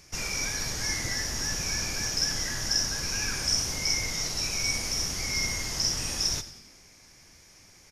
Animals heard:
Hauxwell's Thrush, Piratic Flycatcher, Plain-winged Antshrike